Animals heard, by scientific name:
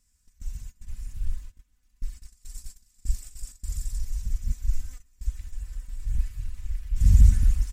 Chorthippus biguttulus